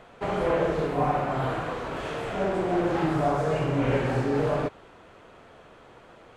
Restaurant ambience V2
This was recorded with an H6 Zoom recorder at a bar called 28 Degrees Thirst, it served as a good form of ambience for public scenes with people talking in the background for a public setting.
ambiance, ambience, bar, crowd, field-recording, general-noise, noise, OWI, people, public, restaurant